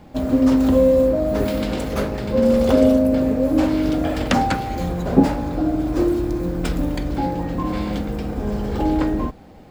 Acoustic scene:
restaurant